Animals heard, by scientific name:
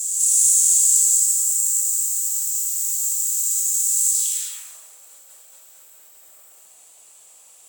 Platycleis albopunctata